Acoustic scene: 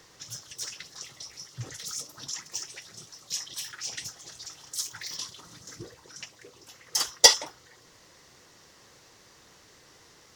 kitchen